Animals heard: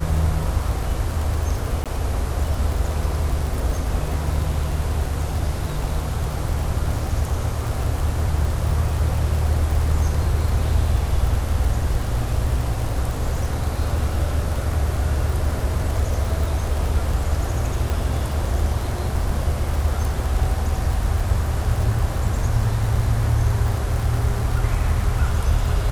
American Crow, Black-capped Chickadee, Red-bellied Woodpecker